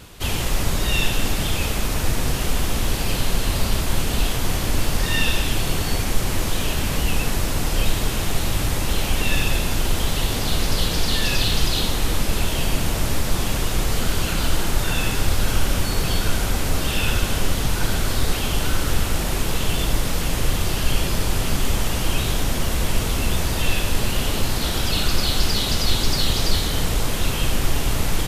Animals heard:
American Crow, Black-throated Green Warbler, Blue Jay, Ovenbird, Red-eyed Vireo